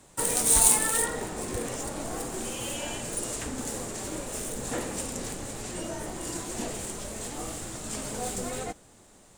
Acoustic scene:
crowded indoor